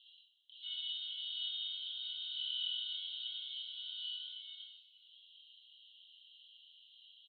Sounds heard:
wind instrument and woodwind instrument, musical instrument, music